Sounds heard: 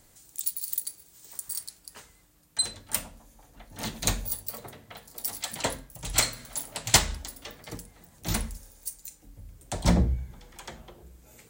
door open close, footsteps, keychain